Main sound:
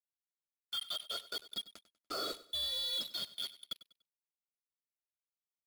laughter